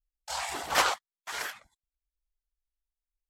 Taken bits and pieces from 189230__starvolt__shuffling-3-front and it sounded oddly like shoveling somehow...